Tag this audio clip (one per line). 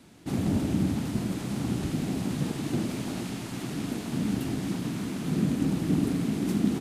ambience
ambient
field-recording
lightning
nature
outdoor
rain
rainstorm
storm
thunder
thunderstorm
weather
wind